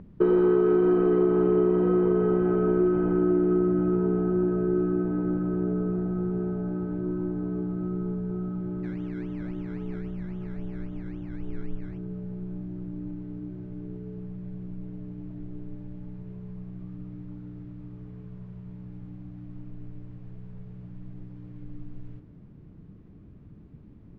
Cymbal Swell 103
bowed cymbal swells
Sabian 22" ride
clips are cut from track with no fade-in/out.
ambiance, atmosphere, soundscape, bowed-cymbal, Sabian, overtones, ambient